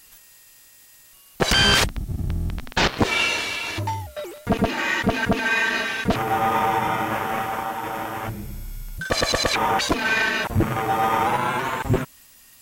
Circuit bent drum sounds
Circuit bent Casio MT-260 with added patchbay producing unusual drum patterns and glitches.
distorted, bent, glitch, circuitry, casio, synth, panning, right, electronic, hard, drums, circuit, left, noise